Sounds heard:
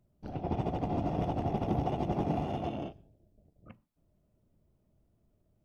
fire